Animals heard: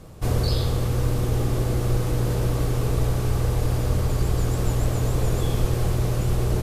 Black-and-white Warbler, Blue Jay, Yellow-bellied Flycatcher